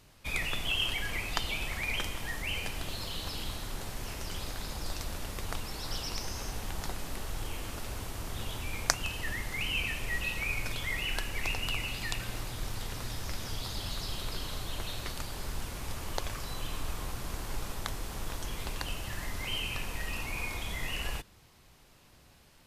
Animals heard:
Black-throated Blue Warbler, Chestnut-sided Warbler, Mourning Warbler, Red-eyed Vireo, Rose-breasted Grosbeak